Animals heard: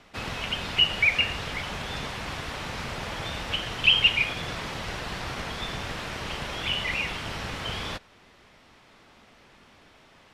Common Bulbul